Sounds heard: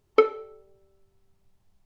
bowed string instrument, musical instrument, music